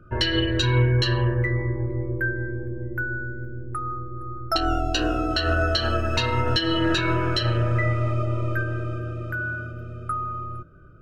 Dark Loop #2
Dark/mystery loop made in FL Studio.
mystery, film, dramatic, terror, television, imaginair, haunted, sinister, game, arp, series